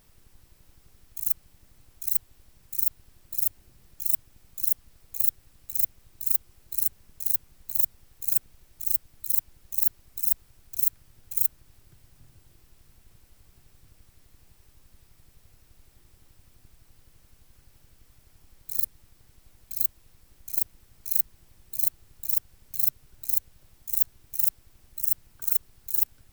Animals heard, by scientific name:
Metrioptera brachyptera